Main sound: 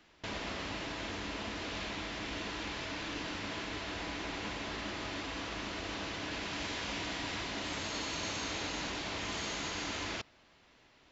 fan